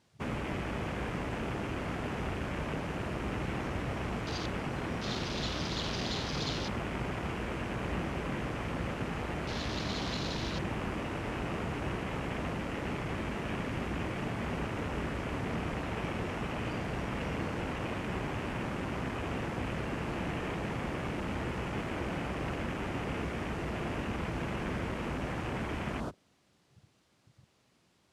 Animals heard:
Ovenbird